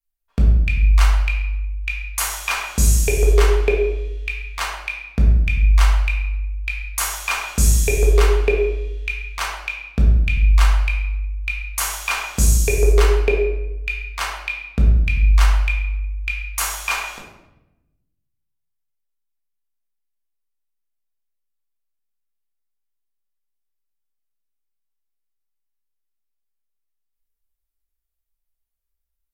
TR-808 Beat 2 xBPM
TR-808 track from a song I wrote. There are some silent bars. Enjoy!
127, 127bpm, 4, beat, bpm, electronic, equals, good, house, plus, snapple, snickerdoodle, tr-808